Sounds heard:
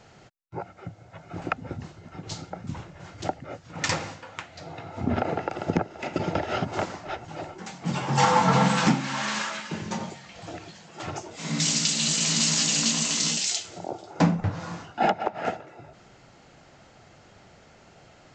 footsteps, light switch, running water, toilet flushing